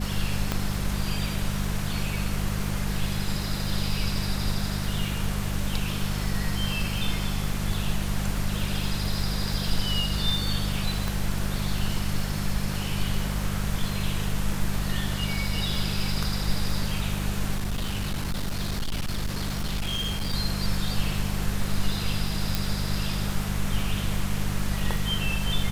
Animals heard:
Dark-eyed Junco, Hermit Thrush, Ovenbird, Red-eyed Vireo